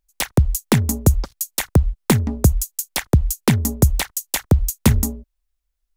Wheaky 2 - 87BPM
A wheaky drum loop perfect for modern zouk music. Made with FL Studio (87 BPM).
beat, drum, loop, zouk